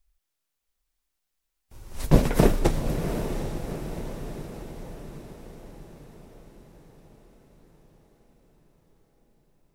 Crumpling to floor
This sound was used for an alien lizard collapsing to the floor